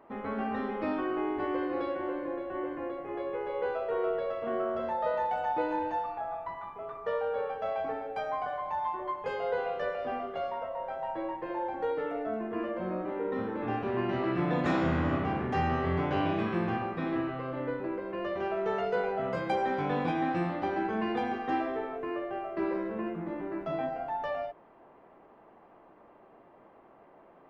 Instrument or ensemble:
solo piano